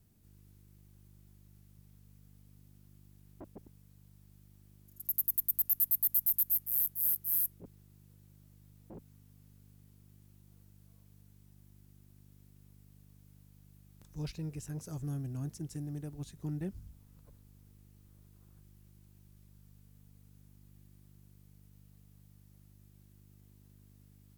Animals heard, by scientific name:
Neocallicrania selligera